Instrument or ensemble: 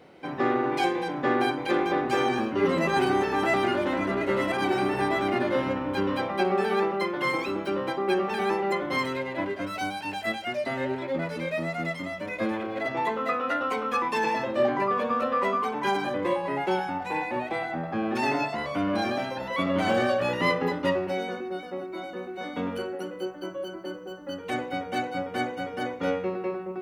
accompanied violin